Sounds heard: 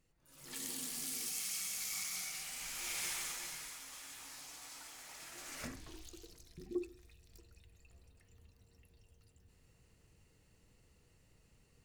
sink (filling or washing), water tap and faucet, domestic sounds and home sounds